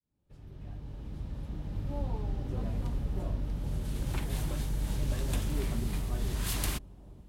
local train - stops - exiting into railway station
local train stops, interior perspective, exit into railway station. recorded with zoom h2n and slightly edited with audacity. location: Riihimaki - Finland date: may 2015
location-helsinki-Finland, train, exit, railway-station, field-recording, interior